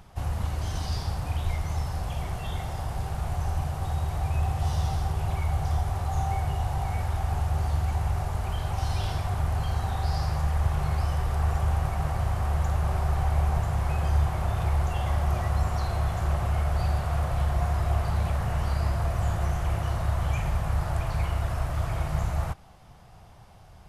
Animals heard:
American Woodcock, Gray Catbird